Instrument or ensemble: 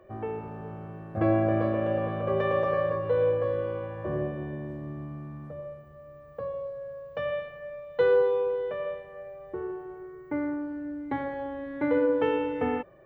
solo piano